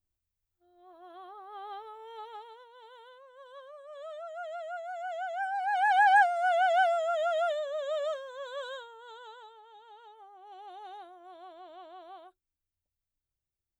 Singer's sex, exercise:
female, scales